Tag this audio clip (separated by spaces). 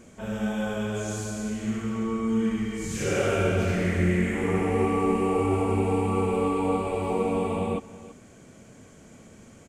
choir dark epic vocals